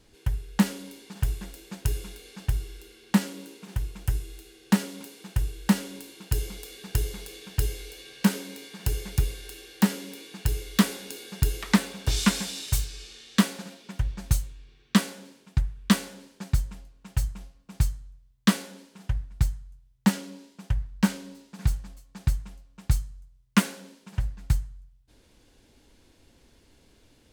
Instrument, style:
drum kit, hiphop